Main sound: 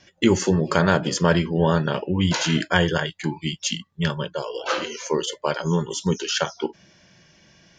sniff